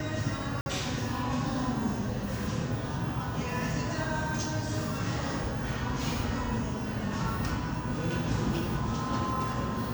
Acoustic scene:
cafe